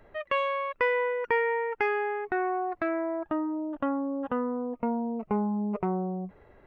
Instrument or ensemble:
electric guitar